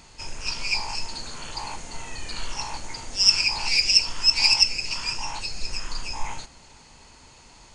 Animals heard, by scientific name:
Dendropsophus minutus, Dendropsophus nanus, Physalaemus albonotatus, Scinax fuscovarius